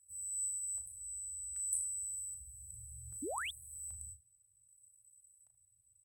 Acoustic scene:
elevator